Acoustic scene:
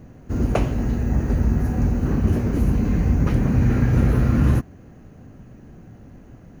cafe